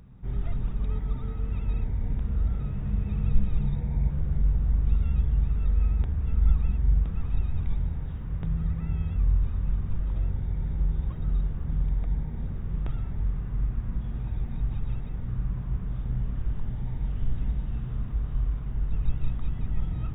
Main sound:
mosquito